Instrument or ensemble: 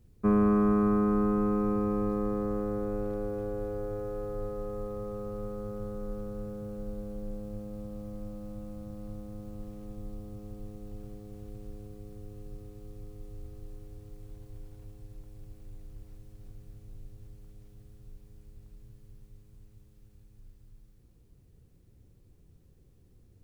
grand piano